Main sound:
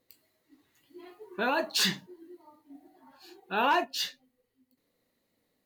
sneeze